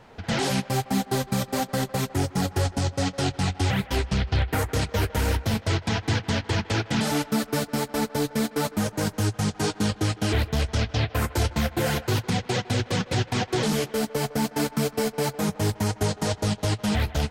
A dementophobic sounding melody made with the free PG8X vst synth.
broody, cold, electro, goa-trance, loop, PG8X, raw, robotic, sequence, synth, vst